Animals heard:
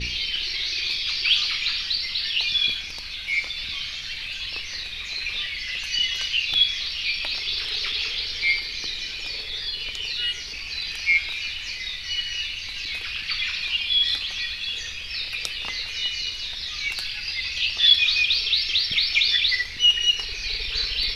Hawaii Amakihi, Hawaii Creeper, Iiwi, Omao, Red-billed Leiothrix, Warbling White-eye